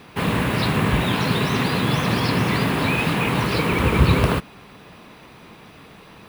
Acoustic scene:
park